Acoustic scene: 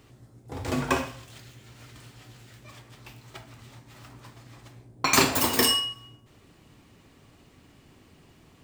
kitchen